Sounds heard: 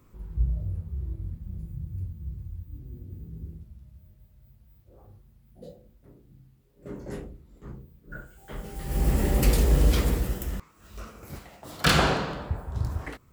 door open close, footsteps